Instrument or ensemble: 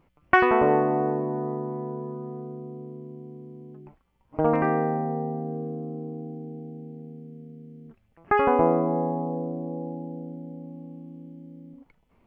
electric guitar